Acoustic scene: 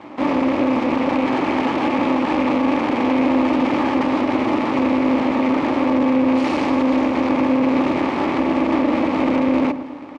subway station